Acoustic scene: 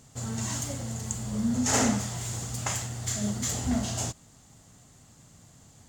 restaurant